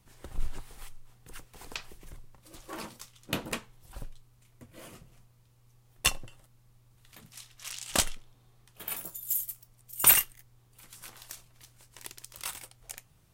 Someone putting stuff into a handbag.
handbag, packing, stuff